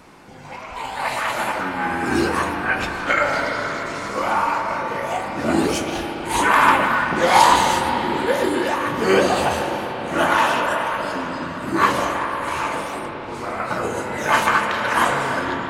Multiple people pretending to be zombies, uneffected.